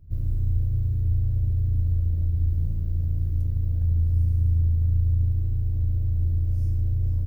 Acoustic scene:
car